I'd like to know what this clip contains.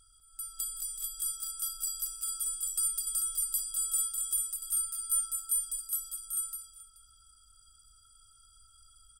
Clear sound of hand operated bell, mostly used in christmas time.